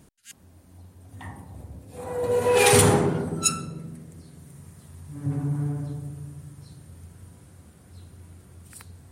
open the iron door
The iron door is rusty, mottled and heavy.
There has a bird sound out of the door.
Recording by MIUI HM 1W.
iron, door, open